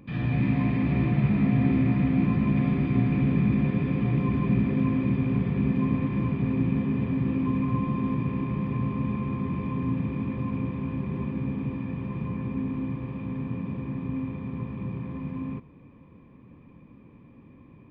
Electrical server sounds recorded and sampled from field recording. Mastered and edited through DAW software, Logic Pro X. Theme: Sci-fi, horror, ambient, scary, dark, drone, metallic and futuristic.
Industrial: Electric server, noise. Sizzle, machine, machine gear, mechanics, reverb, large room, scary. These sounds were sampled, recorded and mastered through the digital audio workstation (DAW), ‘Logic Pro X’. This pack is a collection of ambient sounds stylised on an industrial soundscape. Sampling equipment is a ‘HTC Desire’ (phone).